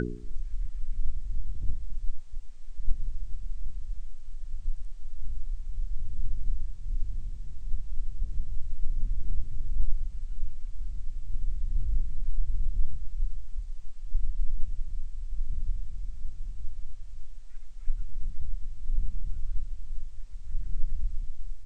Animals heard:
Band-rumped Storm-Petrel